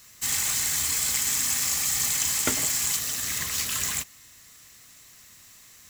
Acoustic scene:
kitchen